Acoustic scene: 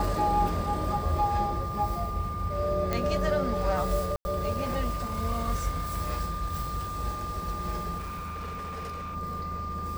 car